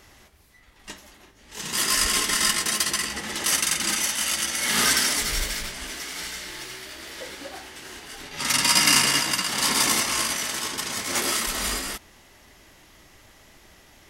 Rotating bookracks Hasedera Temple
Sound from rotating bookracks at the Hasedera Temple in Kamakura, Japan. Recorded on March 20, 2017 with a Zoom H1 Handy Recorder.
delay, mechanical, spinning